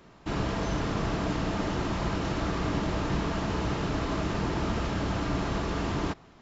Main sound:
fan